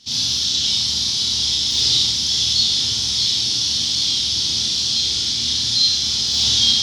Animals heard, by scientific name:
Neotibicen pruinosus